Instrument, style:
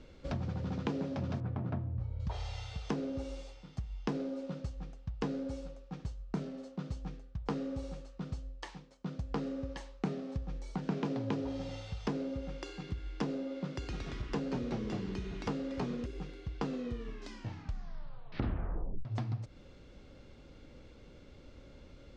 drum kit, rock